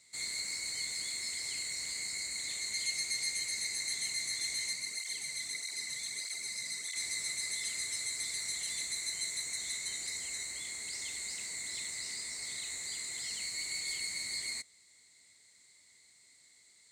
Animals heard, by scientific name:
Tanna japonensis